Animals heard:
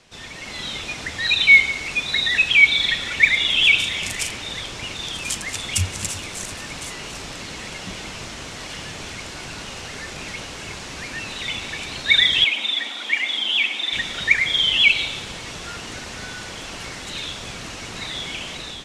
White-browed Robin-Chat